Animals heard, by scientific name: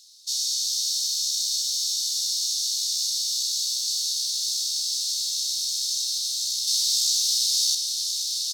Megatibicen dealbatus